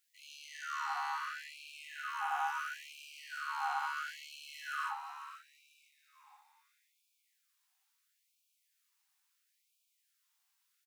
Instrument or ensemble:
contrabass